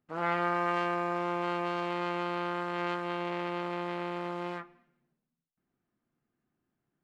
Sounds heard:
trumpet, brass instrument, musical instrument, music